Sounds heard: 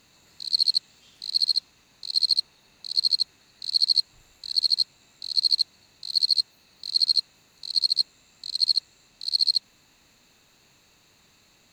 cricket, insect, wild animals, animal